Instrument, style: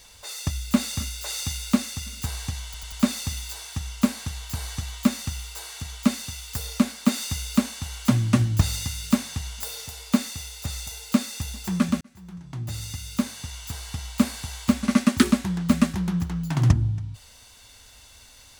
drum kit, rock